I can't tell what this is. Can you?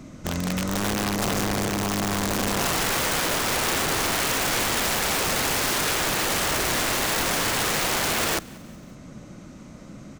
dishwasher start stop short
The short sound of a dishwasher, starting, pumping water in the machine and stoping.
Recorded with the Sound Devices MixPre-6 recorder and the Oktava MK-012 microphone.